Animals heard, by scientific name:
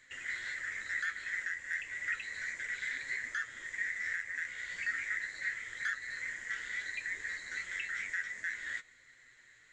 Boana bischoffi, Boana leptolineata, Scinax perereca